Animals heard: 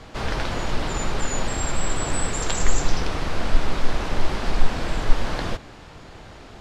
Golden-crowned Kinglet